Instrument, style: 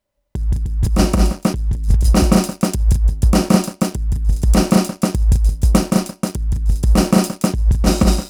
drum kit, rock